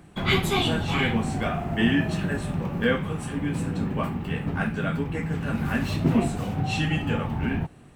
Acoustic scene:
bus